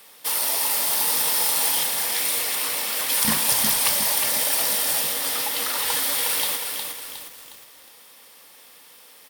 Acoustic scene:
restroom